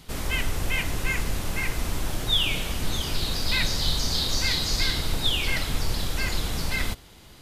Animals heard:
Ovenbird, Veery, White-breasted Nuthatch